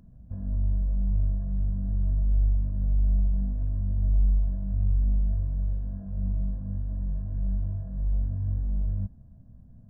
Spooky Ambiance #4
horror, eerie, ambiance, spoooky